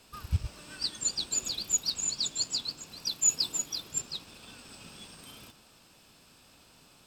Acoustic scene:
park